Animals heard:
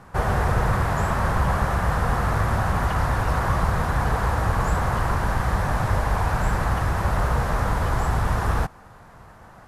unidentified bird